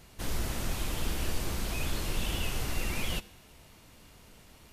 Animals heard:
Black-throated Blue Warbler, Red-eyed Vireo, Scarlet Tanager